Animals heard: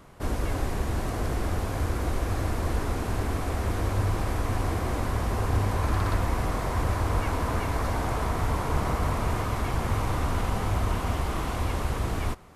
White-breasted Nuthatch